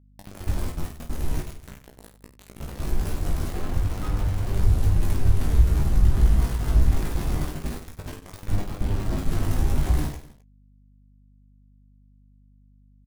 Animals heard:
Canada Goose